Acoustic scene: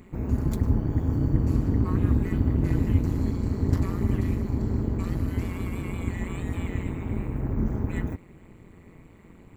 car